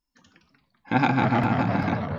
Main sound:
laughter